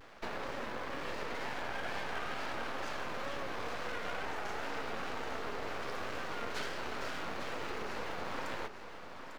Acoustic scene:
crowded indoor